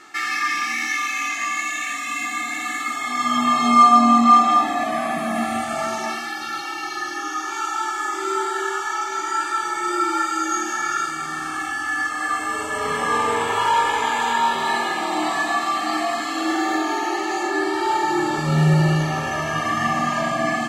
08 chant bunker FINAL (06+07 combo)
Creepy sound design, crazy choirs. seventh step of processing of the bunker singing sample in Ableton. Recorded simultaneously the two previous sample.
abstract, ambiance, effect, freaky, future, fx, High-pitched, horror, reverb, sci-fi, sfx, sound-design, sounddesign, soundeffect, strange, weird